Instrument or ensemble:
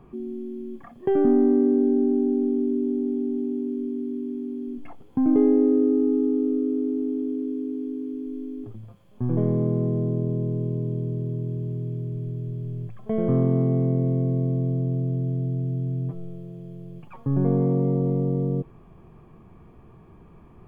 electric guitar